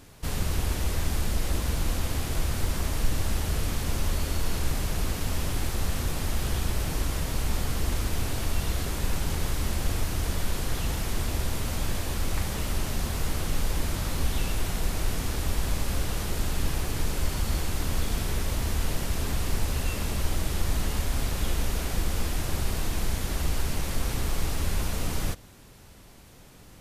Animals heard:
Black-throated Green Warbler, Blue-headed Vireo